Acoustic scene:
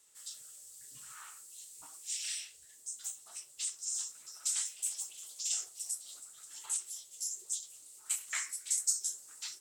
restroom